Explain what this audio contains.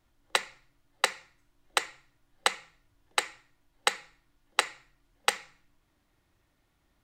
Setting up a metronome and click on cca 60 BMP in medium room.
metronom, metronome